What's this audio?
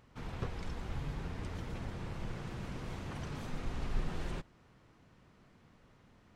City Street Traffic 04
Afternoon rush hour traffic on a four lane city road recorded from a roof balcony.
Rode M3 > Marantz PMD661.